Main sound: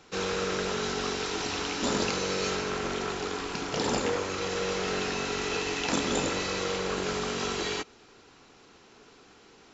pump